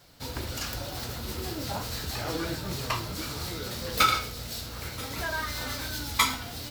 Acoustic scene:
restaurant